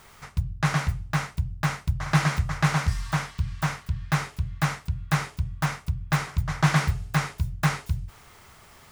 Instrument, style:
drum kit, rock